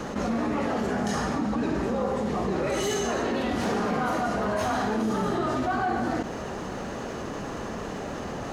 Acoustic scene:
crowded indoor